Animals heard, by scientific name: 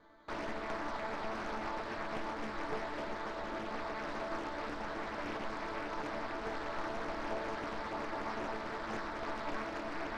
Pseudochorthippus parallelus